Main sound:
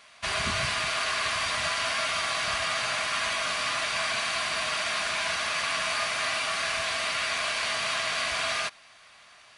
bird chirp